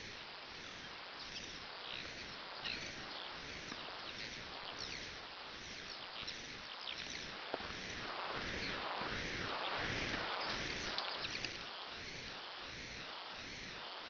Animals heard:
Eurasian Skylark